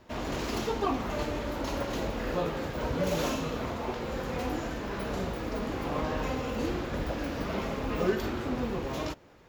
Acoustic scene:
subway station